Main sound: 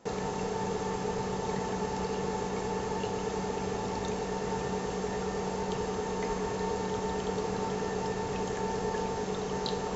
pump